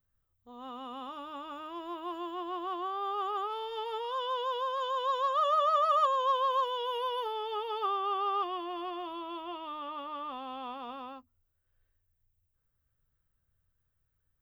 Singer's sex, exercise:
female, scales